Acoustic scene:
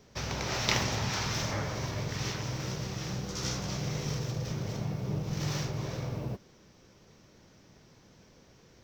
elevator